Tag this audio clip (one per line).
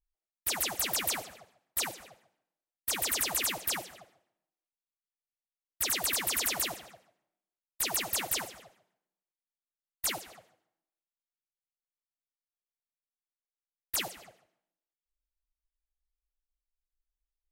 laser
sci-fi
space